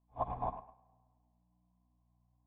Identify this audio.
roboth breath
robot sound
sound recorded and processed with vst